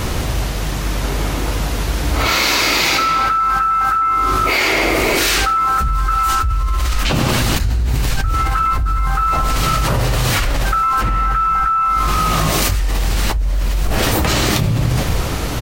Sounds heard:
footsteps, phone ringing